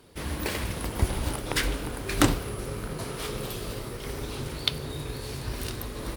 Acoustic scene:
elevator